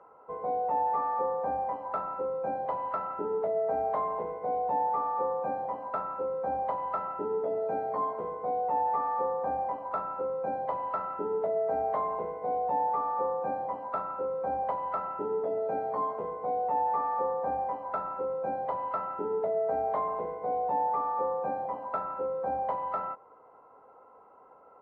Piano loops 081 octave up long loop 120 bpm
simple, free, samples, bpm, 120bpm, music, Piano, loop, reverb, simplesamples, 120